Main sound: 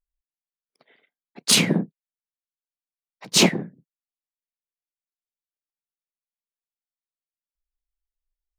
sneeze